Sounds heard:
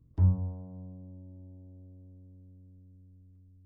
bowed string instrument, musical instrument, music